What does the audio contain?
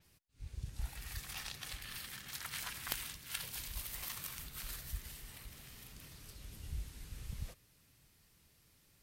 Gravel sound
Something being dragged over a section of gravelly ground. The sound recedes as the object is dragged further away.